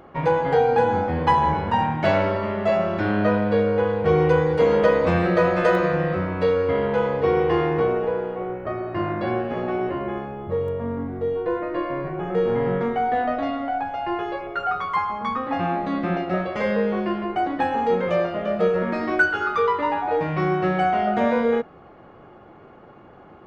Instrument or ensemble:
solo piano